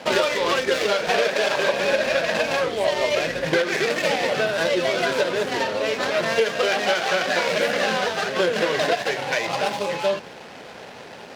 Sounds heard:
laughter, human voice